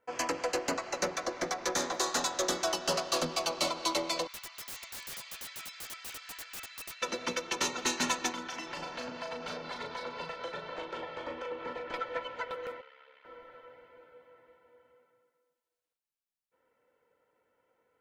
A guitar-like synth "arpeggiated" sequence. In a wide space.
Part 2 : medium.
Saturation, Wide, Arpeggio, Strings, Tape, Synth, Space, Plucked